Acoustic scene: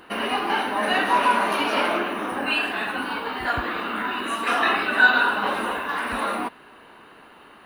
cafe